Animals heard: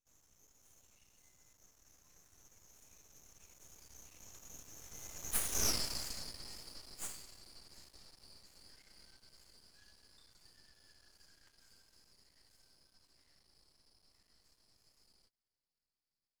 Black-faced Antthrush, Collared Trogon, Gray Antbird, Little Tinamou